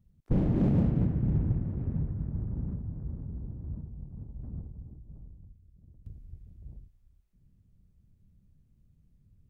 Quite realistic thunder sounds. I've recorded this by blowing into the microphone.
Lightning, Loud, Storm, Thunder, Thunderstorm, Weather